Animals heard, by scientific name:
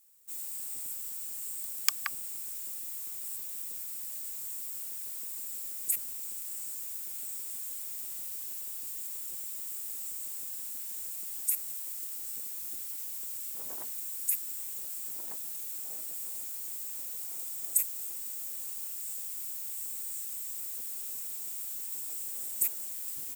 Steropleurus andalusius